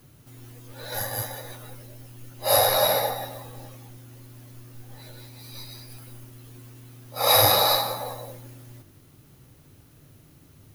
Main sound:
sigh